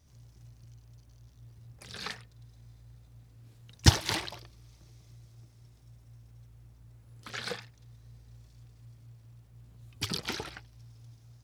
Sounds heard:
splash and splatter, liquid